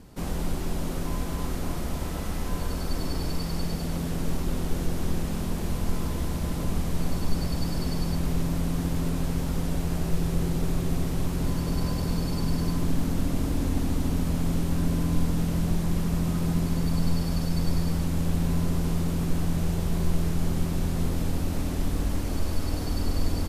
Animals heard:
Dark-eyed Junco